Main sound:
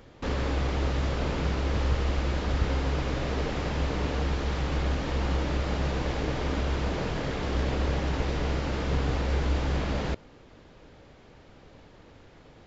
fan